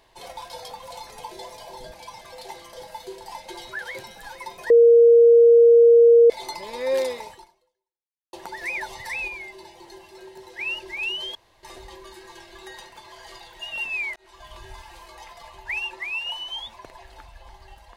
shepherd in the mountain